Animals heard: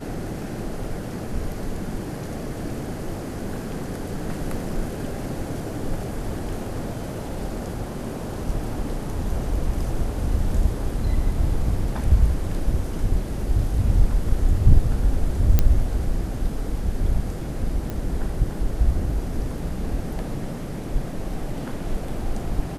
unidentified bird